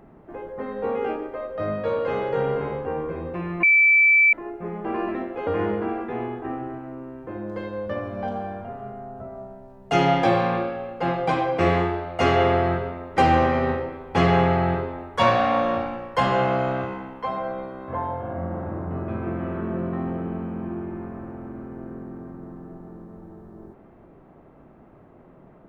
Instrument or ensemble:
solo piano